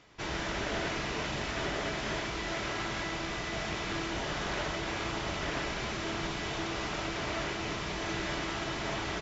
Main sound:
fan